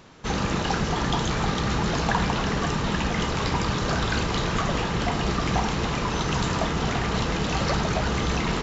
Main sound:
pump